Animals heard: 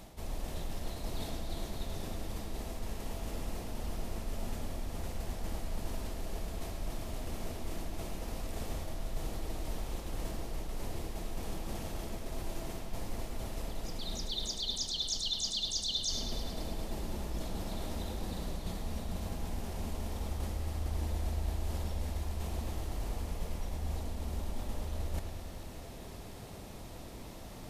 Ovenbird